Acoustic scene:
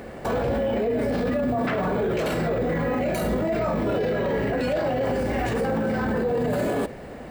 cafe